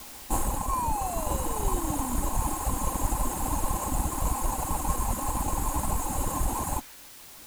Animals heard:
American Robin